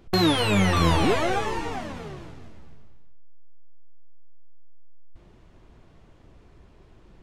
Generic unspecific arftificial space sound effect that can be used in games for beaming something
beam, effect, game, jingle, space